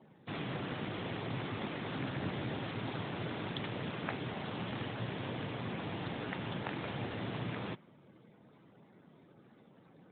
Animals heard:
unidentified bird